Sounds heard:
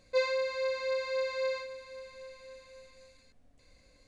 keyboard (musical), musical instrument, music